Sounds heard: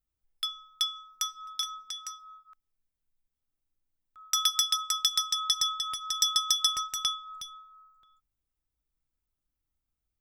bell